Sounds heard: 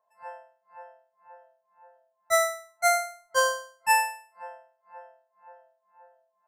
ringtone, telephone, alarm